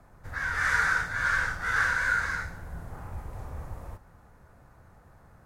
crows-jays
I made this 9 minute recording of crows in my backyard which is in a suburban neighborhood. It was recorded at about 10 o'clock in the morning on Oct. 29, 2011. There is some light traffic noise in the background. Towards the end of the recording a jay joins in the argument.
crows, field-recording, jay, Oregon